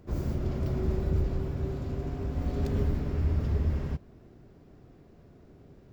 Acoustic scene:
bus